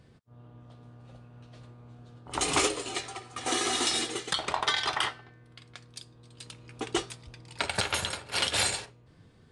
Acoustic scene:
kitchen